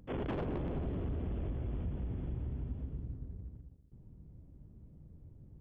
This is sound of Big Explosion.
It is created using "Draw Tool" and various effects in Audacity.
You can use this sound in any game where there is various explosive means. For example, mods for Doom.